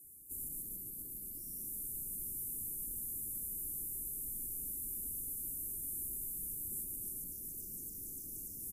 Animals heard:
Black-throated Blue Warbler, Ovenbird, Red-eyed Vireo